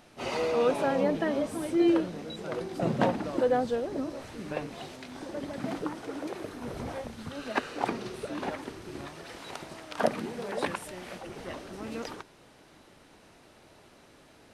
Onboard ambiance during a whale watching excursion at Parc National Forillon, at the very tip of Gaspe Peninsula in Quebec, Canada. You can listen to the whales breathing, as well as beeps from cameras and French speaking people in rapture. This was recorded with a Canon camcorder.